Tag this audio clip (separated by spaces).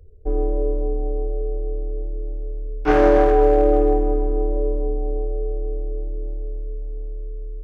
big-ben large-bell 2-bell-strikes tollbell two-bell-strikes two-oclock